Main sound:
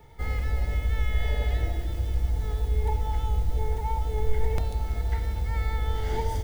mosquito